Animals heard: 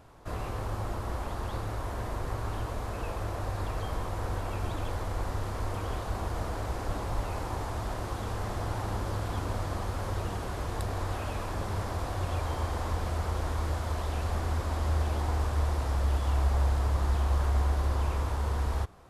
Baltimore Oriole, Red-eyed Vireo